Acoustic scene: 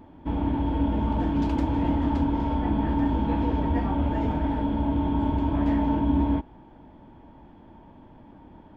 subway